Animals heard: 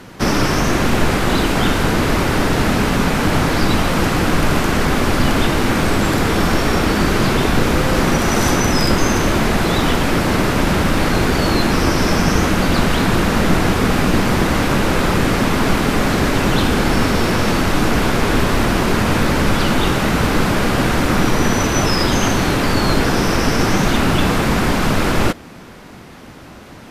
Black-throated Blue Warbler, Black-throated Green Warbler, Red-eyed Vireo